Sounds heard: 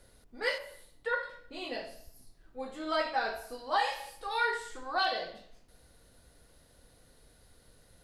female speech and woman speaking, yell, speech, human voice, shout